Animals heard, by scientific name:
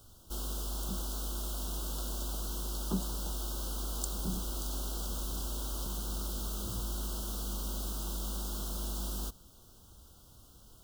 Chorthippus dorsatus